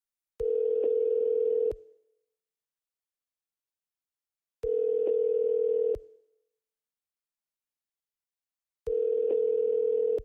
US Dialing Tone
The sound when you make a call in the US.
us, effect